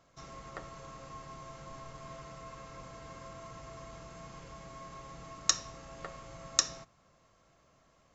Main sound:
valve